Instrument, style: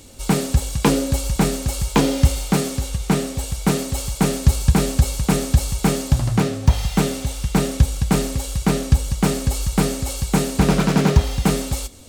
drum kit, jazz